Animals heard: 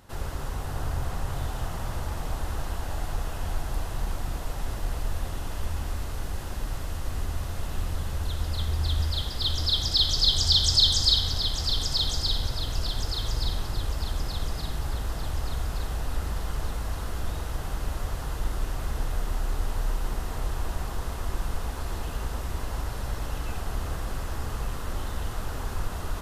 Ovenbird, Red-eyed Vireo